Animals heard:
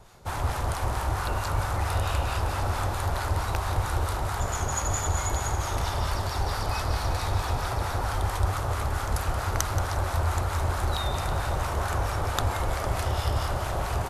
Downy Woodpecker, Red-winged Blackbird, Swamp Sparrow